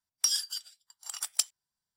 A quartz crystal rod scraped against a steel cup-like object to create the sound of a crystal being inserted into a socket.